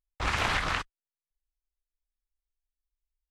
feet on gravel